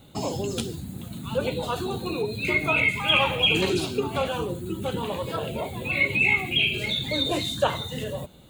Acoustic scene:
park